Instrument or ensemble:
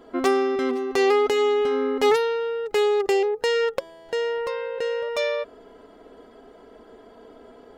acoustic guitar